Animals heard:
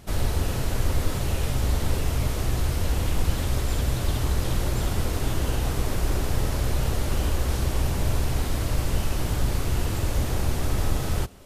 Ovenbird